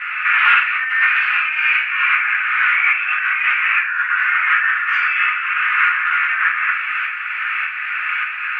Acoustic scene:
subway station